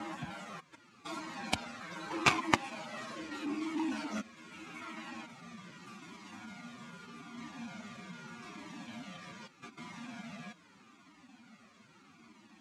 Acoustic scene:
restroom